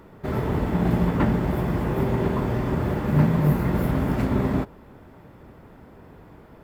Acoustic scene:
cafe